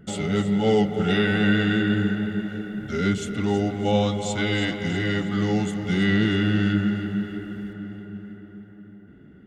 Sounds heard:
singing, human voice